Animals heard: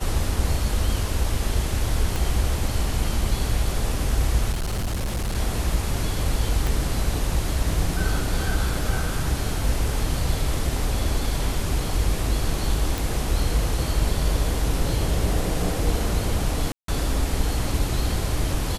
American Crow